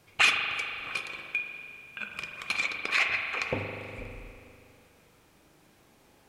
Unscrewing & screwing a wine bottle lid
bottle, screwing